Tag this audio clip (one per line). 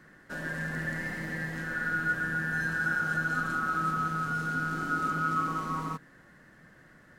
windy
mongolian
atmosphere
chimes